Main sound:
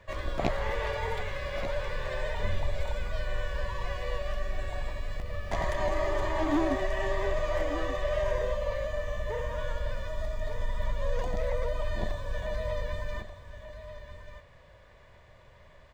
mosquito